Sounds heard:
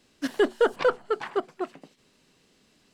giggle, laughter, human voice